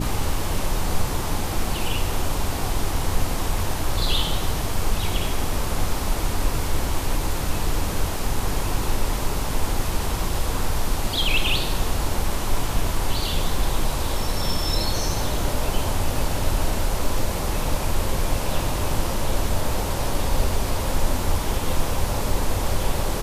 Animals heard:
Black-throated Green Warbler, Red-eyed Vireo